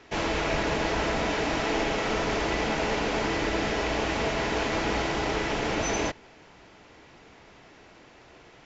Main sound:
fan